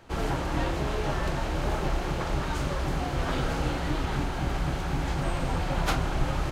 Thailand passenger commuter train open air on board idling in Wongwian Yai train station +long diesel engine revs